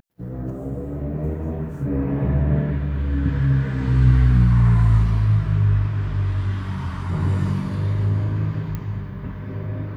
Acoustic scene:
street